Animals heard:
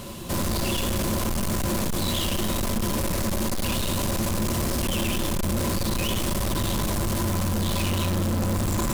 Black-and-white Warbler, Hermit Thrush, Red-eyed Vireo